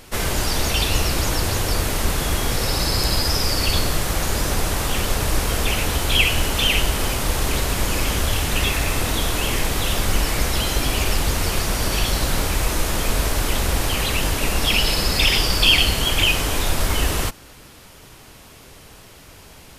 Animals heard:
American Robin, Hermit Warbler, Orange-crowned Warbler, Western Tanager